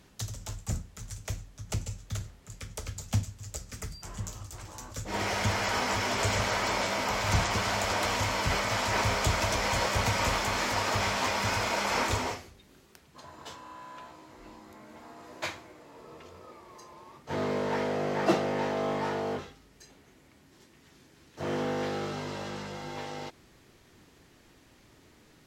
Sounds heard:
coffee machine, keyboard typing